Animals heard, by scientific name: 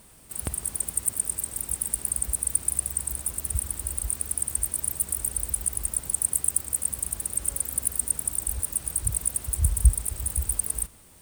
Decticus albifrons